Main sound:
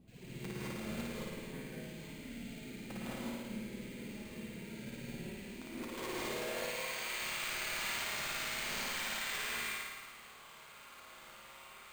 fire